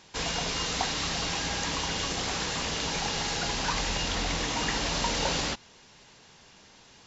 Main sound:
pump